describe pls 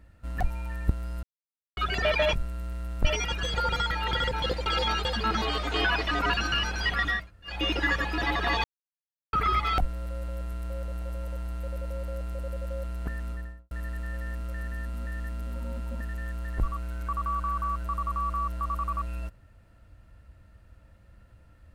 This is a recording of a lot of morse code conversations on the 40 meter band of Amateur radio.
Mainly between 7 - 7.012 MHZ using LSB, USB, CW wide, CW narrow, and AM filters.
I used a Yeasu FT-757GX transceiver
I mainly recorded this because I thought the AM filter on the morse code sounded very unique and space like.
Also the buzz is from the computer's sound card impurity being amplified through the transceiver, this is not easy to fix.
Recorded on 3:50 UTC 2013-11-2